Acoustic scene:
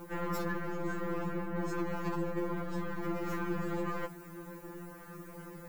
car